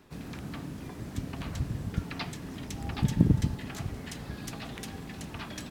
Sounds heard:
wind, boat and water vehicle, vehicle